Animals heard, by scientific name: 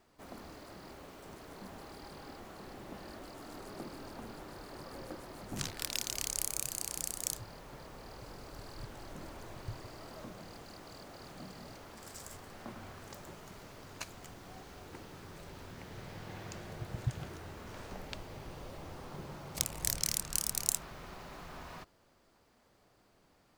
Psophus stridulus